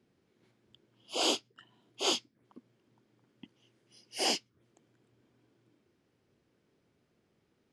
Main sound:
sniff